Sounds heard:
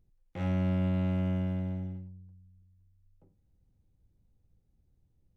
bowed string instrument, musical instrument, music